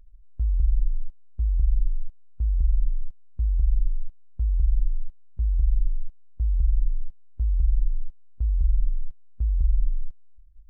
Heartbeat (60 BPM)
Synthesised Heartbeat consisting of Bass Sweeps.